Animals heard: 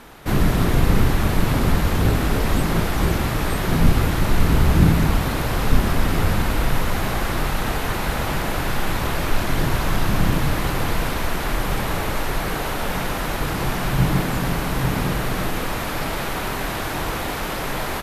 unidentified bird